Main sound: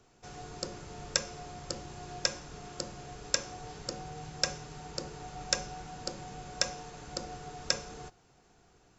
valve